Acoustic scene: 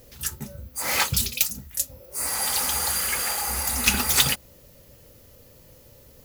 restroom